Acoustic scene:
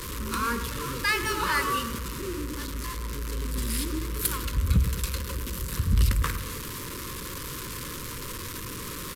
park